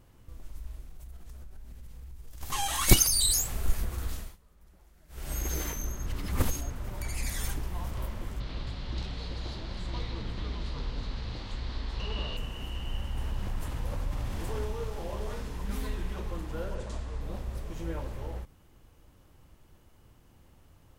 0121 Market door
People talking Korean. Door opening
20120121
korean, voice